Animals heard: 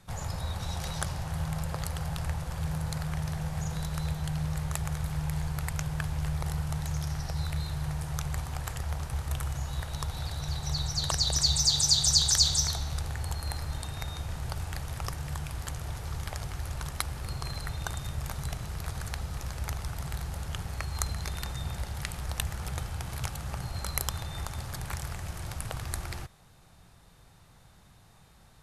Black-capped Chickadee, Gray Catbird, Ovenbird